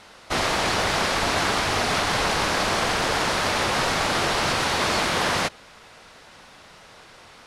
03.River-Brogaig
Recording of river Brogaig from a bridge on the A855 near the Staffin Post Office. It's a recording of the river with some occasional bird chirping, cars passing and a tractor.
water, roadside, river, road